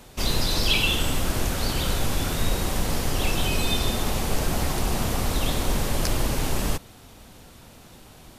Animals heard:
Eastern Wood pewee, Red-eyed Vireo, Wood Thrush